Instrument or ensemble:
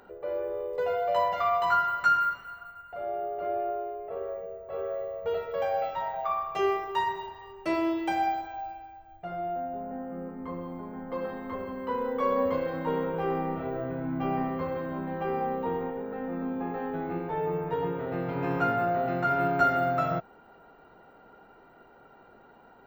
solo piano